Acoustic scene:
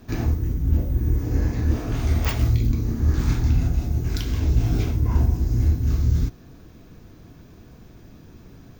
elevator